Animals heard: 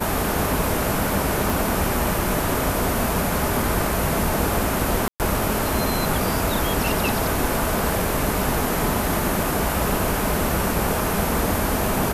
White-crowned Sparrow